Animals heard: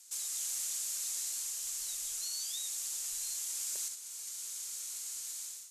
Eurasian Skylark, Hawaii Amakihi